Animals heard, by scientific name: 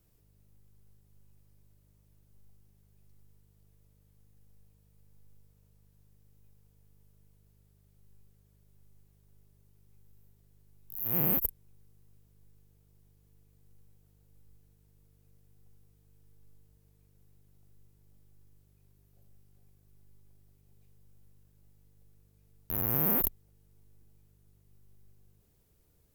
Poecilimon lodosi